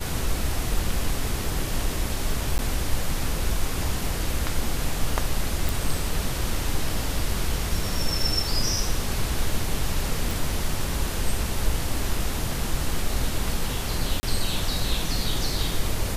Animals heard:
Black-throated Green Warbler, Ovenbird